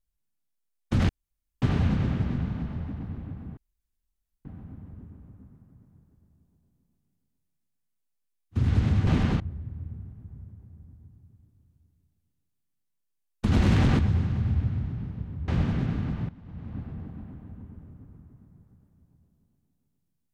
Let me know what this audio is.
Ominous Thumps Amplified
Boomy sound with lots of reverb, some delay, and slight panning.
boom, echo, ominous, reverb, thump